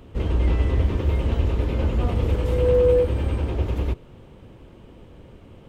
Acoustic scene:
bus